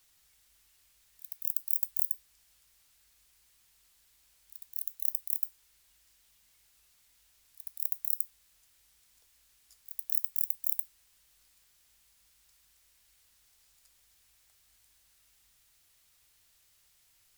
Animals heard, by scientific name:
Barbitistes yersini